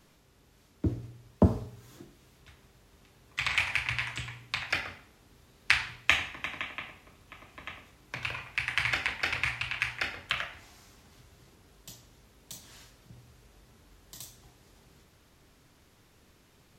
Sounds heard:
keyboard typing